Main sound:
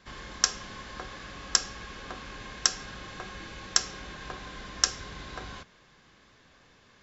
valve